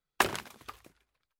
Crate Break 3
Breaking open a wooden crate.
break, crate, wood